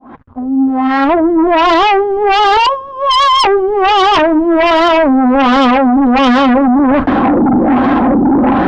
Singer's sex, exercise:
female, arpeggios